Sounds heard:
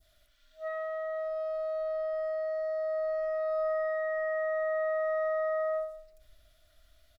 wind instrument and woodwind instrument, musical instrument, music